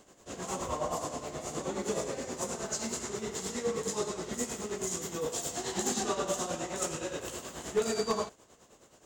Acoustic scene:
subway station